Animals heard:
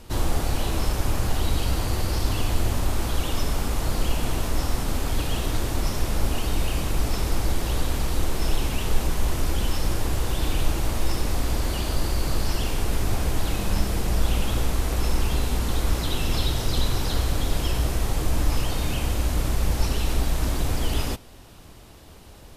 Ovenbird, Pine Warbler, Red-eyed Vireo, Unknown Mammal